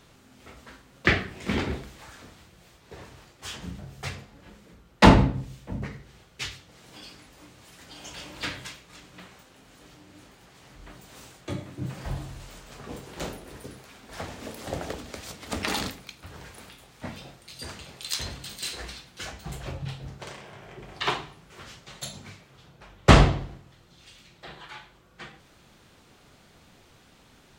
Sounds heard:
door open close, footsteps, keychain, wardrobe drawer open close